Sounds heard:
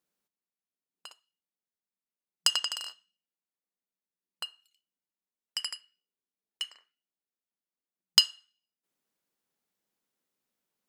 chink and clink, glass